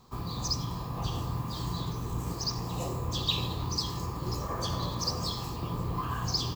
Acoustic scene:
residential area